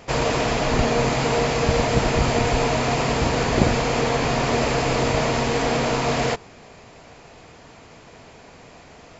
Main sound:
fan